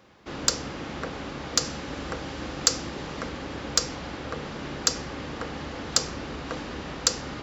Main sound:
valve